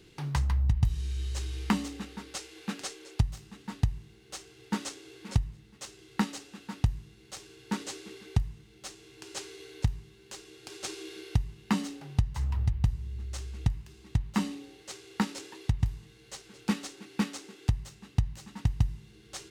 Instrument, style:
drum kit, jazz